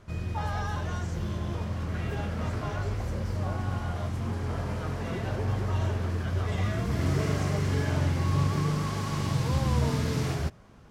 Evening atmosphere outside the very excellent café and restaurant "San Anton" in Agüimes on the island of Gran Canaria. People are sitting outside the café, cars and scooters passing by, children are playing.
Recorded with a Zoom H2 with the mics set at 90° dispersion.
This sample is part of the sample-set "GranCan" featuring atmos from the island of Gran Canaria.